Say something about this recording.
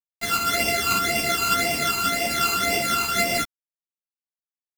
AMB Rain Window
Recorded rain hitting the windows inside my car. Used a ZOOM H2, light eq and compression to take out unwanted noise, and then spread out the stereo field.
rain, window, ambience, interior